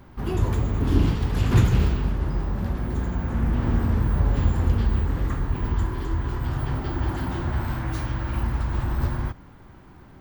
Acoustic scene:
bus